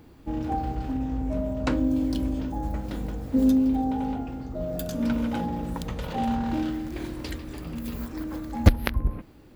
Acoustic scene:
restaurant